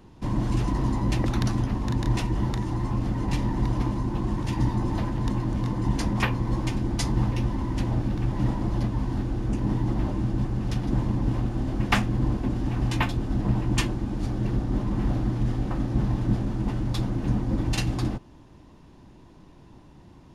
This is a recording of a dryer running.
laundry, clothes, clothes-dryer